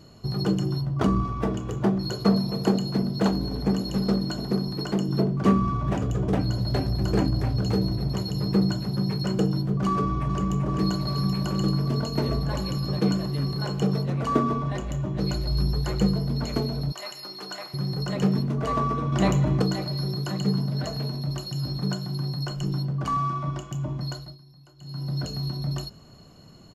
Mridangam, bells, konakkol in Electroacoustic music
This is a recording made in a rehearsal session for an electroacoustic orchestra. Konakkol (vocal percussion form from Carnatic music), Mridangam and Bells are heard against the backdrop of an ambient sound scape.
bells, drum, electro-acoustic, indian, konakkol, mridangam, percussion, takadimi